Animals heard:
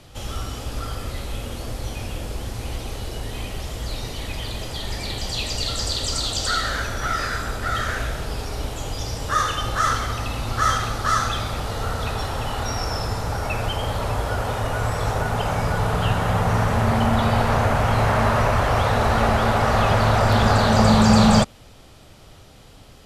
American Crow, Gray Catbird, Ovenbird, Red-winged Blackbird